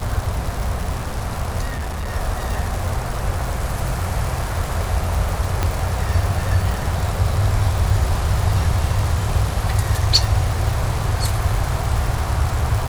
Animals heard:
Blue Jay, Red-winged Blackbird